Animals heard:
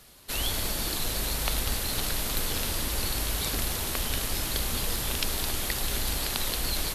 Eurasian Skylark